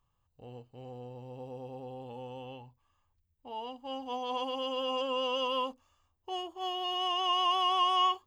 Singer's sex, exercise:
male, long tones